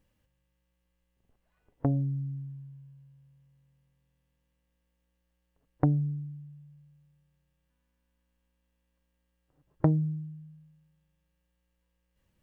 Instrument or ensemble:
electric guitar